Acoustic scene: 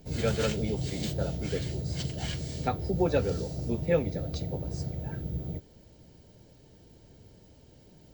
car